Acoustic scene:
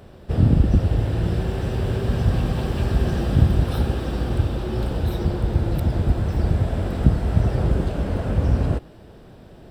residential area